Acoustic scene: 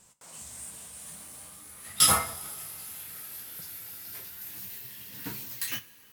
kitchen